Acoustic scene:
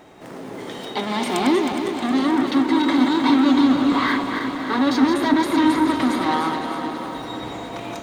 subway station